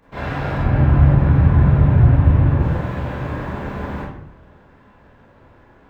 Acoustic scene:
residential area